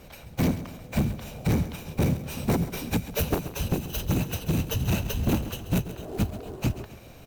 Running while breathing heavily.
run, male, boy, gasp, walk, OWI, man, sigh, tired